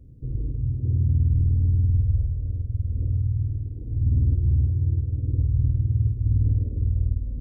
sound created from a single shot of metal, worked with plu on synthesizers and
background, engine, room, space, spaceship, synthesizing